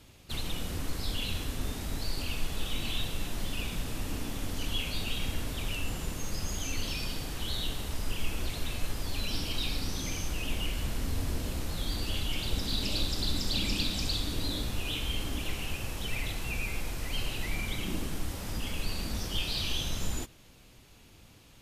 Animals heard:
Black-throated Blue Warbler, Brown Creeper, Eastern Wood pewee, Ovenbird, Red-eyed Vireo, Rose-breasted Grosbeak